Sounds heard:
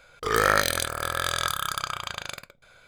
burping and eructation